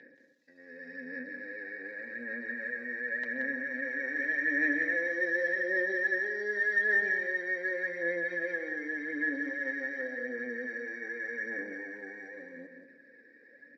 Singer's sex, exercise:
male, scales